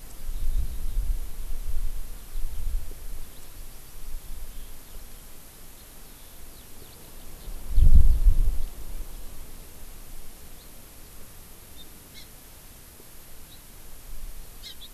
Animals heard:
Eurasian Skylark, Hawaii Amakihi